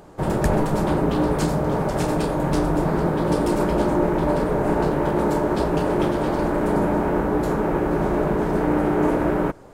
Rumble in the office. Construction works behind the wall. Guys, here you can hear how we are heroically works in the roar.
Recorded: 2012-10-30.
AB-stereo
city, din, keyboard, noise, office, roar, rumble, thunder, work